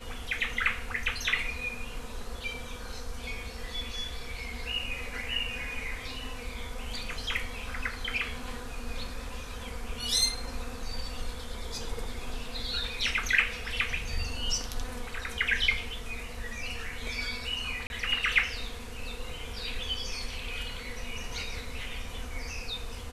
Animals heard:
Hawaii Amakihi, Iiwi, Omao, Red-billed Leiothrix, Warbling White-eye